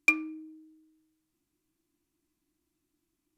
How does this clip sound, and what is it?
A balafon I recorded on minidisc.
percussive, africa